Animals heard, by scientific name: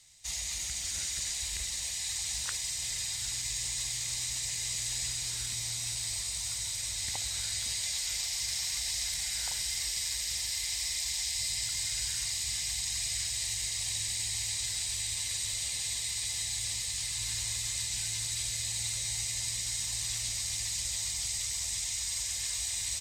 Psaltoda harrisii